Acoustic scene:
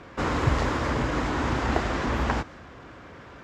street